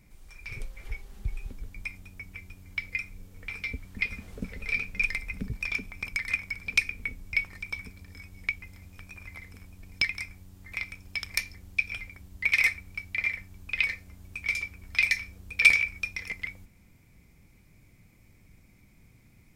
wooden chimes
Some wood wind chimes.